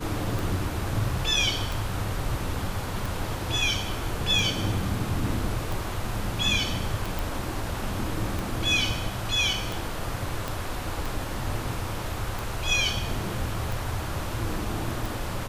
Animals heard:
Blue Jay